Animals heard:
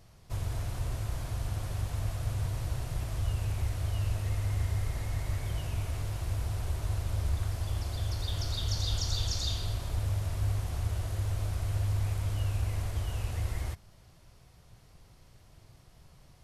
Northern Cardinal, Ovenbird